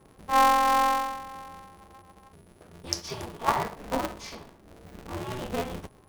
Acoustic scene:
elevator